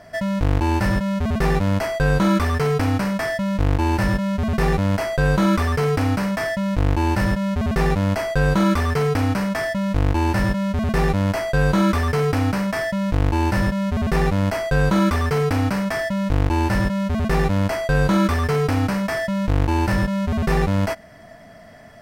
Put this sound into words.
8-bit heaven
so i made this pretty cool chiptune in modded beepbox (Windows 93) you can use this if you want to
8-bit, 8bit, arcade, chiptune, game, music, original, retro, video-game, videogame